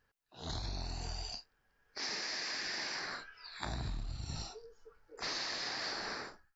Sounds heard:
breathing, respiratory sounds